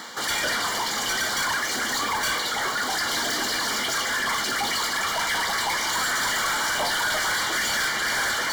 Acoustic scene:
kitchen